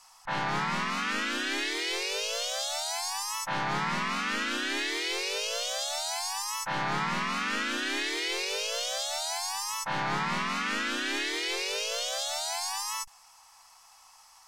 WARP sound
Warp Type sound made with beepbox,